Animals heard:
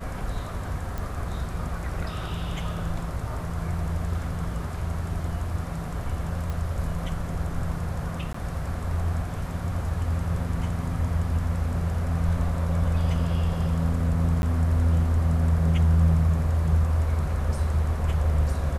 Common Grackle, Red-winged Blackbird